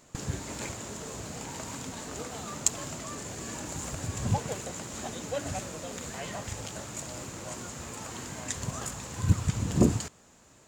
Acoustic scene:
park